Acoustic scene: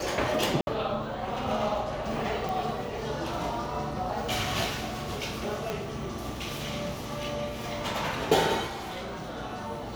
cafe